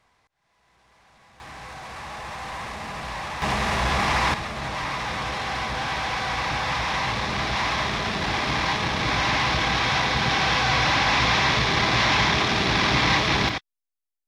STM1 Uprising 6
Over processed drone. Swells to a jumble of squeals and screeches and suddenly stops.